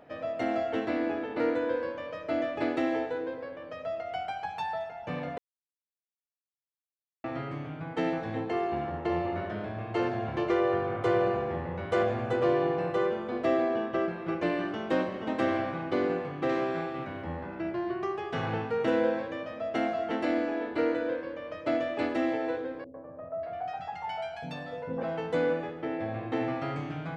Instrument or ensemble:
solo piano